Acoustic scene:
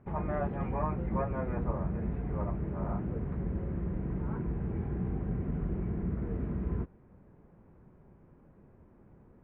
subway